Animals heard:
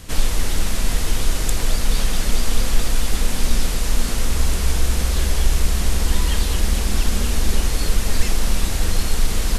Chinese Hwamei, Hawaii Amakihi, Warbling White-eye